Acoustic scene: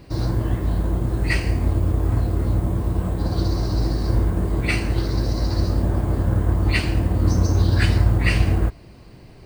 park